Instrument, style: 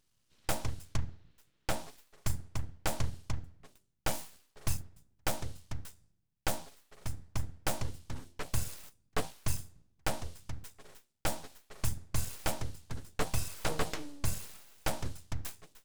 drum kit, funk